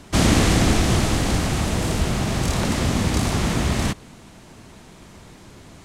Stormy winds through the trees
High winds over night recorded from the bedroom window. Trees opposite are 60 ft Tall and bare. Wind gusts at peak 35-40 MPH.